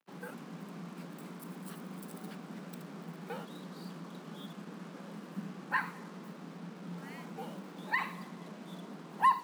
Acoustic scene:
park